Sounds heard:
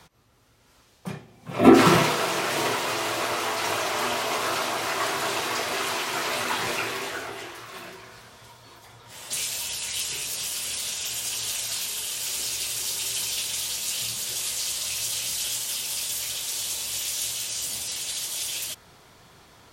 running water, toilet flushing